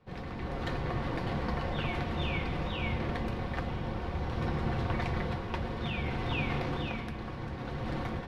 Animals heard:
Tufted Titmouse